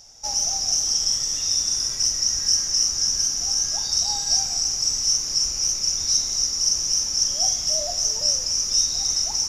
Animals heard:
Black-faced Antthrush, Fasciated Antshrike, Hauxwell's Thrush, Piratic Flycatcher, Plumbeous Pigeon, Ruddy Pigeon, unidentified bird